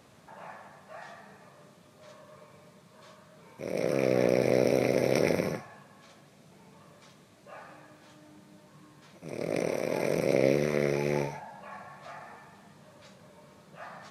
Snoring sound during sleep in an urban area
Rajesh Kothari, Mumbai, India